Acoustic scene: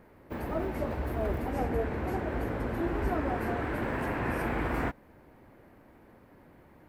street